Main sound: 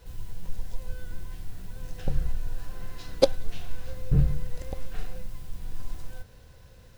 mosquito